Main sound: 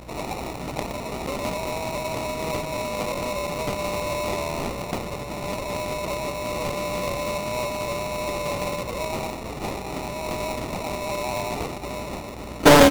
mosquito